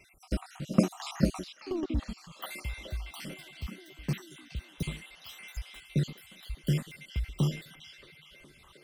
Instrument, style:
drum kit, latin